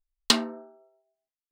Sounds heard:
snare drum, drum, percussion, musical instrument, music